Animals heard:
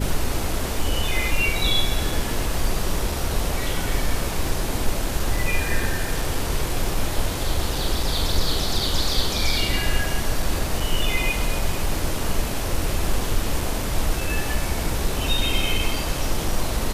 Ovenbird, Wood Thrush